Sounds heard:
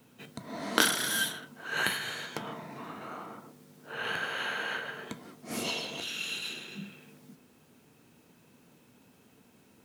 breathing, respiratory sounds